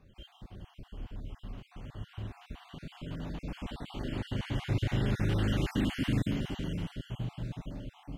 Thailand room tone small live room with resonant throaty bassy traffic passing by through open windows
Thailand, roomtone, windows, live, small, field-recording, open, traffic